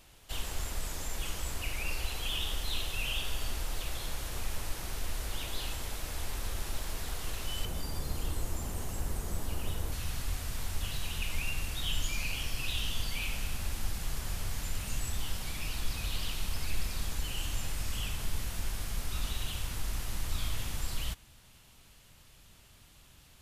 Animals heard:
Black-capped Chickadee, Blackburnian Warbler, Hermit Thrush, Red-eyed Vireo, Scarlet Tanager